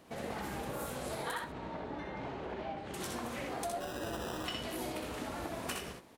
AMB DXB Airport DutyFree
Dubai Airport Duty Free.
Airport, Ambience, Crowd, Dubai, Duty-Free, UAE